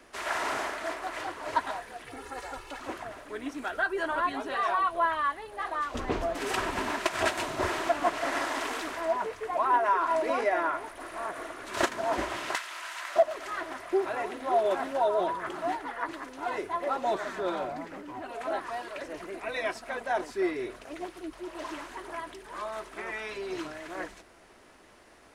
people coming out from sauna, jumping into water outside and talking in spanish and italian. Shure WL183 into Fel preamp, Olympus LS10 recorder. Trollvagen, Vardo, Aland Island